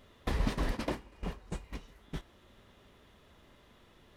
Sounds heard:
train, rail transport, vehicle